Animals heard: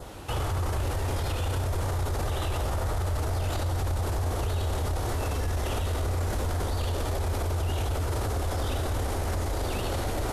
Red-eyed Vireo, Wood Thrush